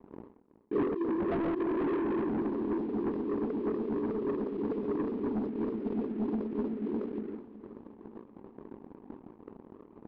weird synth sound effect for intro or video game
loop, weird, intro, low, fun, synthesized, bass, ambient, new-age